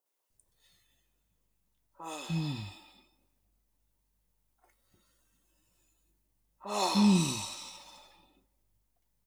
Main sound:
sigh